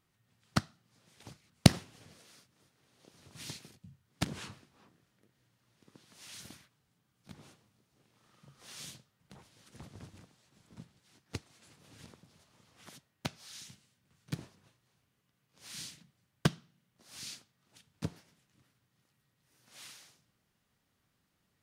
Leather Couch Foley
Recording of a pillow wrapped in a leather jacket
Couch, Foley, Leather, Move, Sit